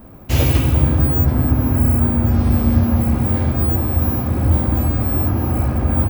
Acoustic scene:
bus